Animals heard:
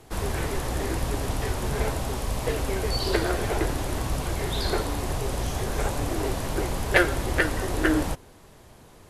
Gray Catbird